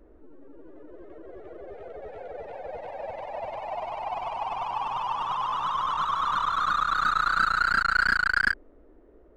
Bubble Noize
bubble, noize, digital